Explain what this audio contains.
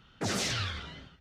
A quick lazer blast